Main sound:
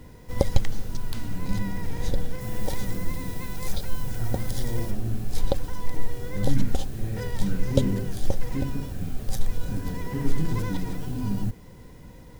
mosquito